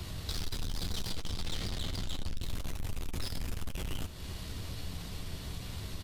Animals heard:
Chestnut-sided Warbler, Hairy Woodpecker, Mourning Warbler, Ovenbird, Red-eyed Vireo, Scarlet Tanager